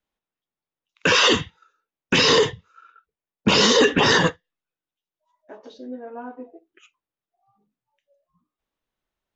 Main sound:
cough